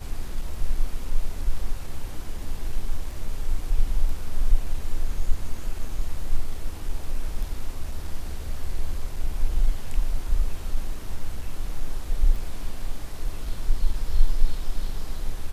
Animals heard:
Black-and-white Warbler, Ovenbird